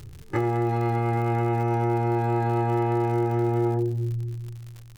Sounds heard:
bowed string instrument, musical instrument, music